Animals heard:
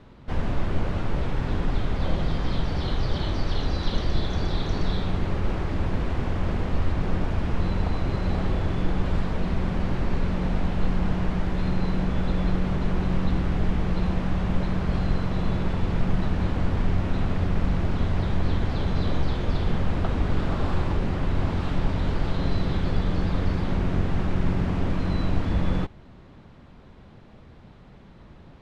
Black-capped Chickadee, Ovenbird, Red Crossbill